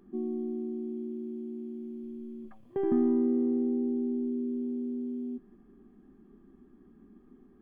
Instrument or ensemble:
electric guitar